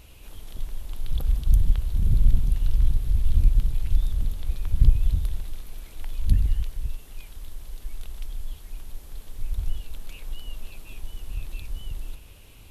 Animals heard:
Red-billed Leiothrix